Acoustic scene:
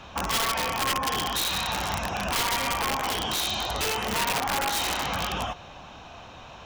subway station